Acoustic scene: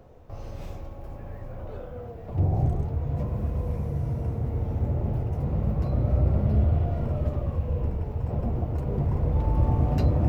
bus